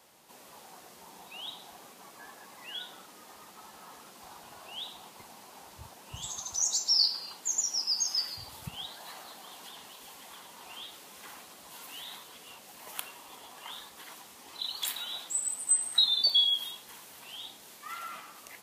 Long (ish) recording of forest ambience and a couple of footsteps. Clumber Park, Nottinghamshire 30th May 2015. Recorded with a 5th-gen iPod touch. Edited with Audacity.